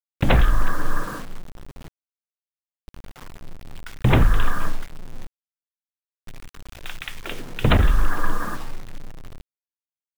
Try to ignition of gas on the kitchen using piezoelectric lighter. Gas explosion. Three variants. There using old soviet gas-cooker.
Mic: Pro Audio VT-7
ADC: M-Audio Fast Track Ultra 8R